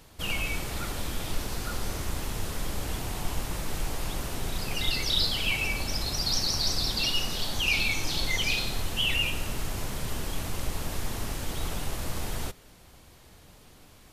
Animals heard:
American Crow, American Robin, Eastern Wood pewee, Mourning Warbler, Ovenbird, Red-eyed Vireo, Yellow-rumped Warbler